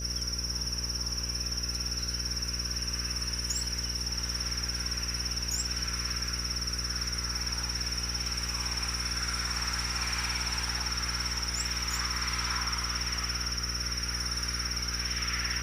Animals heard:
Red-cheeked Cordonbleu